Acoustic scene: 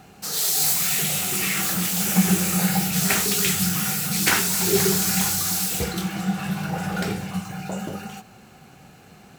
restroom